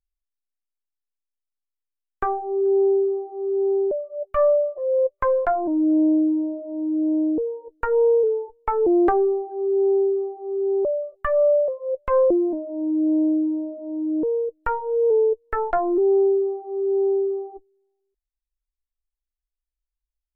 Just a simple synth with a nice melody.
Beat, No, Synth